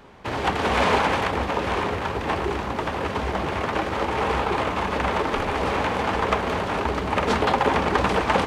dakraam regen II
Recording of a roofwindow during a bit of a rain storm. Sennheiser MKH-415T -> Sound Devices 722 -> light eq and normalisation in Adobe Audition.
window, water, rain, weather, drip, field-recording